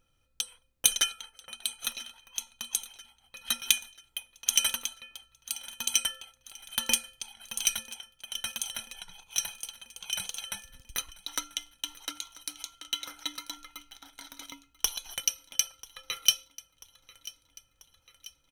Metal Canteen Rattle 001
The sound of a canteen or another type of metal container being rattled around or something rattling inside of it.
jingle, jug